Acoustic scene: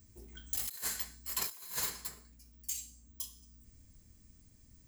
kitchen